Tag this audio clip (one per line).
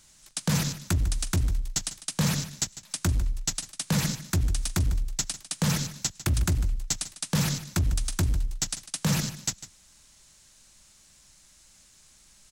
Adlib
PC
C64
fresh
funky
MOD
beefy
drums